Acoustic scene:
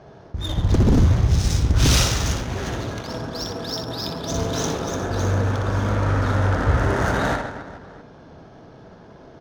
residential area